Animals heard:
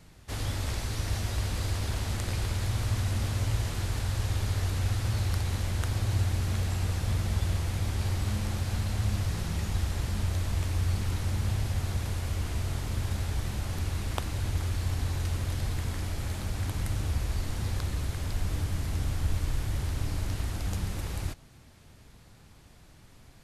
American Goldfinch